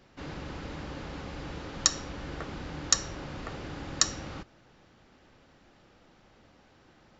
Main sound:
valve